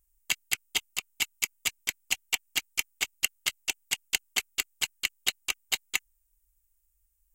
Ticking Timer
If you enjoyed the sound, please STAR, COMMENT, SPREAD THE WORD!🗣 It really helps!